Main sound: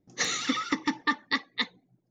laughter